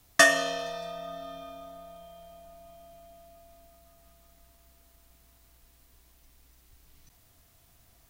Hitting11-5-SM58-8inAway
Struck from the bottom again whilst hanging vertically from 1 wire, the 11 1/2" bowl were struck on the bottom with the needlenose pliers, with the Shure SM58 mic held approximately 8" away from the interior of the bowl.
SM58, hittingSteel